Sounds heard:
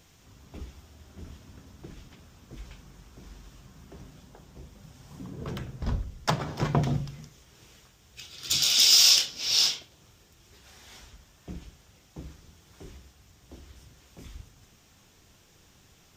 footsteps, window open close